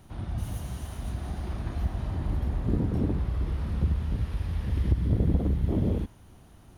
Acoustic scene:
street